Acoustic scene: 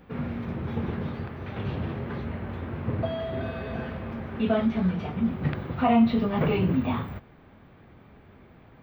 bus